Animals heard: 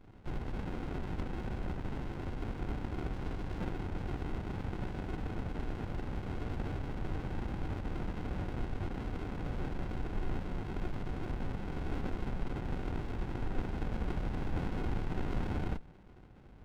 Black-throated Green Warbler, Eastern Wood pewee, Northern Parula, Red-eyed Vireo